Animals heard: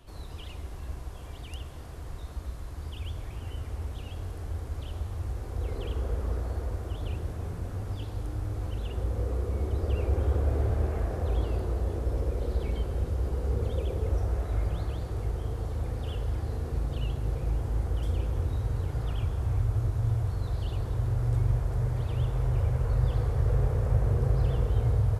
Red-eyed Vireo